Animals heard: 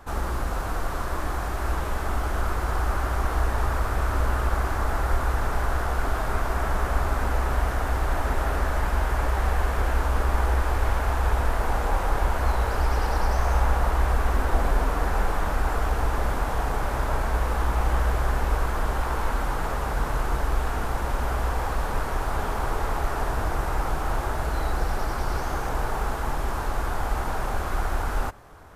Black-throated Blue Warbler